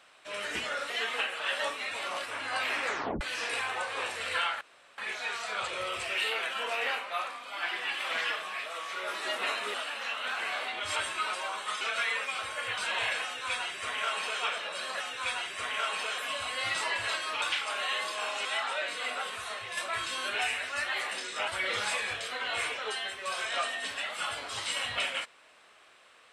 kisielice after renovation250810
25.08.2010: about 22.30 in Kisielice Club on Taczaka Street in the center of Poznan. the opening after club renovation.
bar, club, crowd, field-recording, music, noise, people, poland, poznan, pub, voices